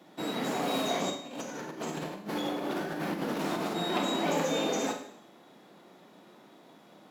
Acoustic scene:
subway station